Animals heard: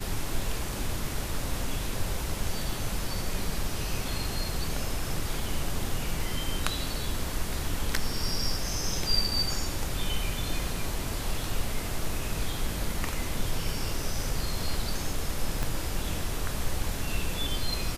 American Robin, Black-throated Green Warbler, Hermit Thrush